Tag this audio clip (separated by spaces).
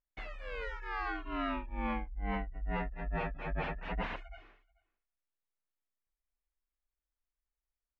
120-bpm 2-bars DX-100 FM-synthesis Harsh industrial